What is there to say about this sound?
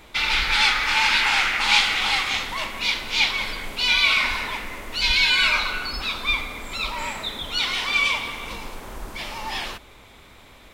Foxes crying at night in Brockley
Recorded at night with external microphones using a Panasonic Lumix GH-2 camera,
out of the window from 2nd floor.
In this sound file I mixed two sound recordings, the chronologically second record I put first, the first record I put second using a little fade out on the latter.
Some night bird interacts.
General
Format : MPEG Audio
File size : 10.00 MiB
Duration : 4mn 22s
Writing library : LAME3.98r
Software : Lavf56.25.101
Audio
Format : MPEG Audio
Format version : Version 1
Format profile : Layer 3
Duration : 4mn 22s
Channel(s) : 2 channels
Compression mode : Lossy
Stream size : 9.99 MiB (100%)
Writing library : LAME3.98r
Encoding settings : -m s -V 4 -q 3 -lowpass 20.5
ambiance, ambience, ambient, atmo, atmos, atmosphere, background, background-sound, birds, city, cries, crying, dramatic, field-recording, foxes, general-noise, intense, loud, nature, night, soundscape, spring